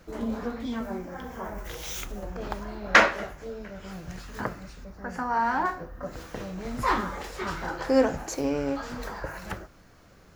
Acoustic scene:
crowded indoor